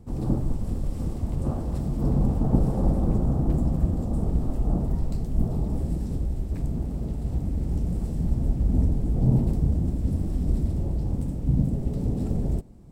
distant storm 2
Distant thunder storm. Gentle rain and non-stop thunders. Recorded on Marantz PMD 661 MKII built in stereo mics.